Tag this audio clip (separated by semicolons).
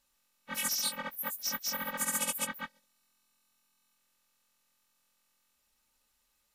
retro; signal; old; processing; data